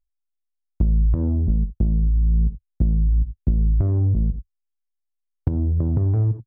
Winter Bass 6
jazz, music, jazzy